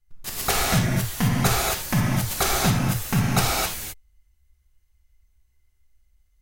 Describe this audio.
Beats recorded from the Atari ST